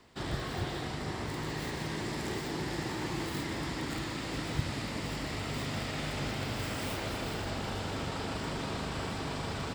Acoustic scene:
street